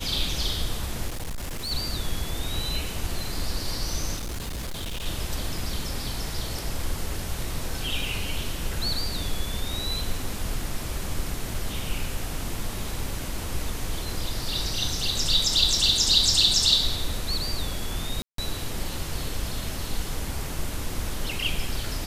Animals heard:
Black-throated Blue Warbler, Eastern Wood pewee, Ovenbird, Red-eyed Vireo